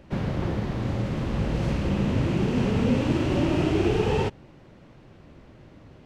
Metroasema maan alla. Juna tulee, pysähtyy, ovet, signaali, 3 x piip, lähtö, etääntyy.
Äänitetty / Rec: Zoom H2, internal mic
Paikka/Place: Suomi / Finland / Helsinki
Aika/Date: 30.07.2008